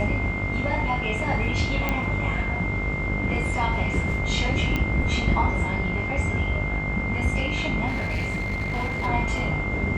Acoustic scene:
subway